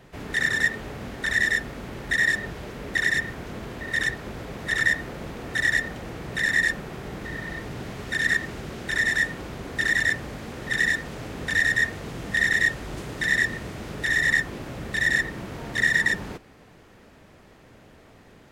Crickets 05aug2009a
ambient, california, crickets, sherman-island